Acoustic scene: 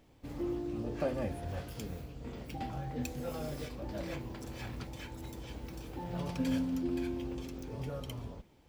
restaurant